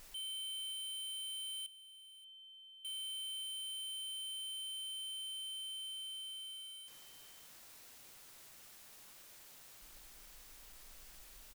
Ear Ringing Sound what you get if you are damaging your ear or just heard a loud sound or strong explosion. consistent monotone. made using software.